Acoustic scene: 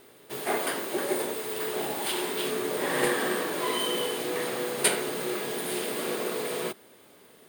elevator